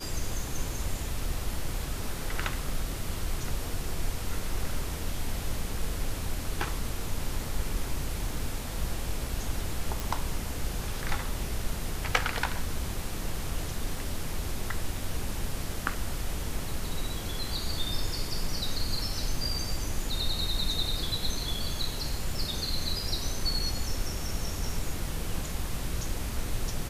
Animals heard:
Winter Wren